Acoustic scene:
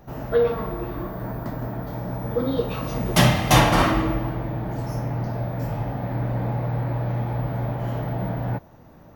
elevator